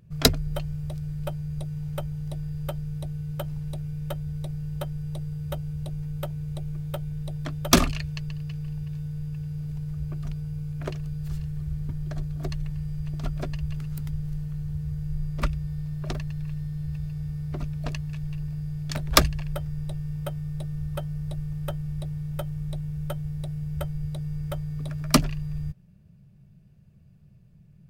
Turning on and off the turn signal.
cockpit, car, turn, signal